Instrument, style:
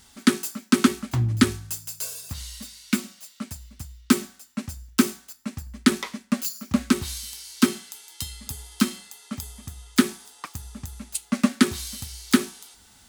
drum kit, neworleans